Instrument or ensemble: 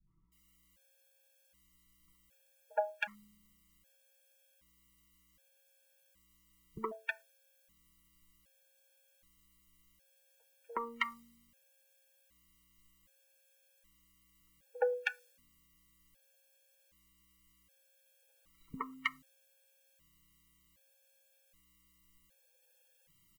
electric guitar